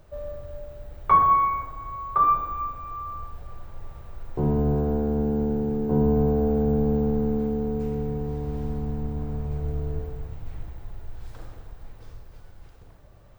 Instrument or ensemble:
solo piano